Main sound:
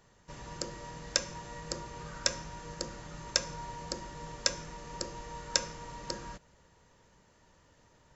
valve